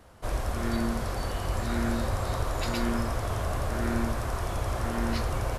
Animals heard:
Red-winged Blackbird, Song Sparrow